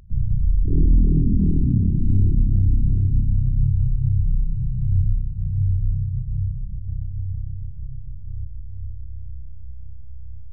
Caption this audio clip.
lf-tones 2
Combination of the low frequency bass sounds. Re-verb and other effects added to create a dark and serious mood.
low-frequency, bass, sinister, tones